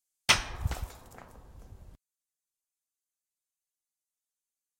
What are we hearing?
recording of dropping a stone on a metal bar